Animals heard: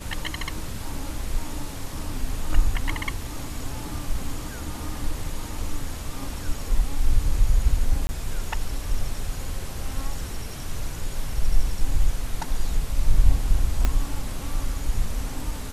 Blacksmith Lapwing